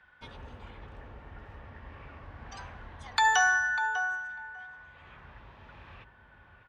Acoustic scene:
car